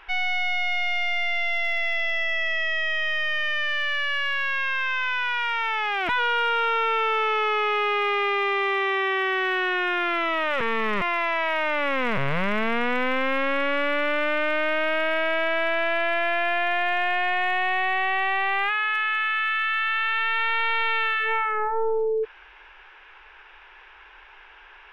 a singing synth line with some chaotic jumps, ends with A 220hz
made from 2 sine oscillator frequency modulating each other and some variable controls.
programmed in ChucK programming language.